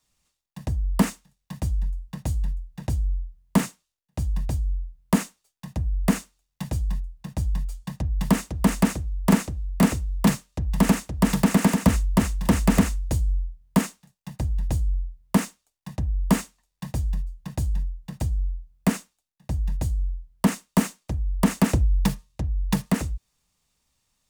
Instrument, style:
drum kit, hiphop